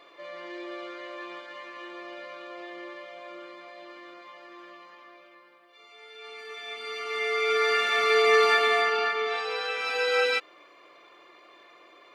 Just a short lonley tune I did in GarageBand,good for a reflective or longing backdrop...